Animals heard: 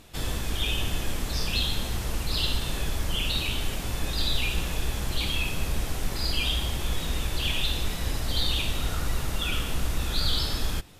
American Crow, Blue Jay, Red-eyed Vireo